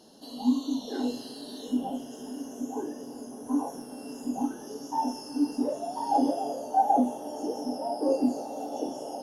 ovary whales on lcd
this drug induced alien female whale love song is again created by pitch shifting and using convolution with my friend mark murray's samples
convolute, nature, processed, space, under-water, weird, whales